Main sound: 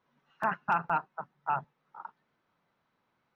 laughter